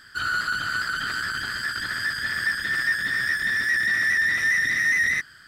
schrei steigend + brutal
Long and distorted scream
loud, noise, scream